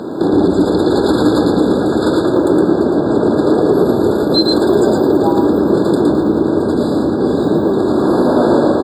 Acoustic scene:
bus